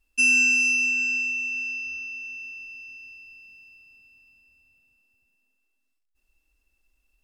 Triangle Open 04
Basic triangle sample using wooden mallet.
Recorded using a Rode NT5 and a Zoom H5.
Edited in ocenaudio.
It's always nice to hear what projects you use these sounds for.
acoustic, app, clang, cue, ding, hit, idea, Idiophone, indication, instrument, interface, metal, metallic, notification, percussion, ping, ting, Triangle, ui, user